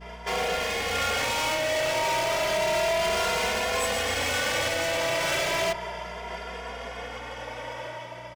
Unknown Ambience 2
(Description is updated in 22.05.2022)
This a second time making a ambience.
horror, ambience, fnaf